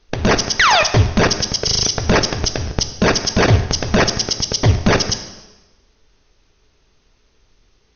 An agressive lo-fi beat constructed out of nothing else than the LSDJ wavetable channel.
drum, electronic, gameboy, loop, lsdj, nintendo, wavetable